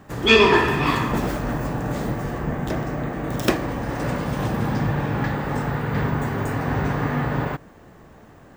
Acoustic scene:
elevator